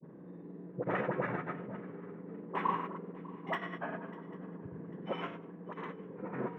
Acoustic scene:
kitchen